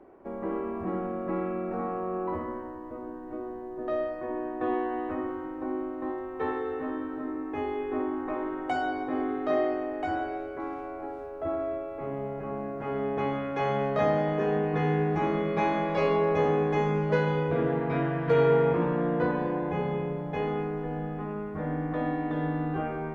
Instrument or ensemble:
solo piano